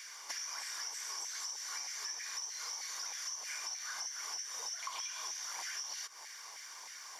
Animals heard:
Black-throated Antbird, Horned Screamer, Russet-backed Oropendola